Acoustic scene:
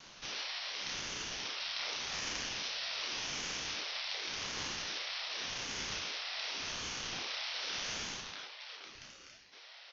restroom